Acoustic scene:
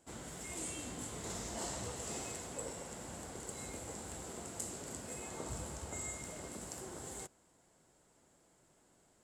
subway station